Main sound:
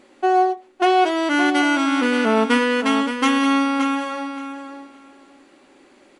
saxophone